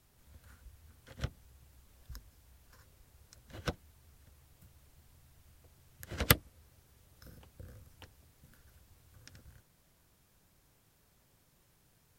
The HVAC position selector knob on a Mercedes Benz 190E, shot with a Rode NTG-2 from 2" away.. The knob is directly linked to some valves that change HVAC flow between the foot wells and the dash vents, which you can occasionally hear moving.